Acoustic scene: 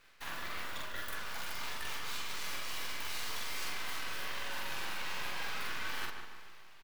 restroom